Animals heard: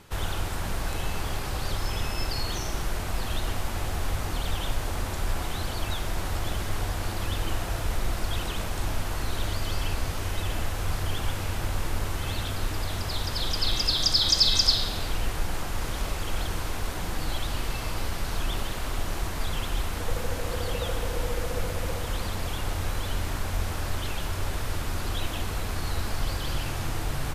Black-throated Blue Warbler, Black-throated Green Warbler, Ovenbird, Pileated Woodpecker, Red-breasted Nuthatch, Red-eyed Vireo